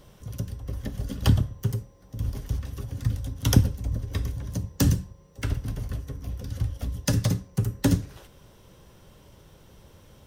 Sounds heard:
keyboard typing